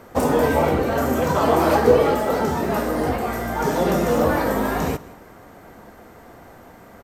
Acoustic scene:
crowded indoor